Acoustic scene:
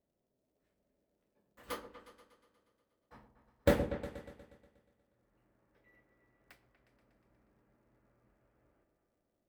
kitchen